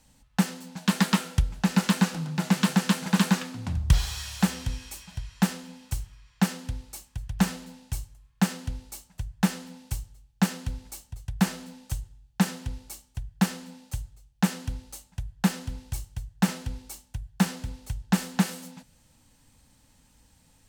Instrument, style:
drum kit, rock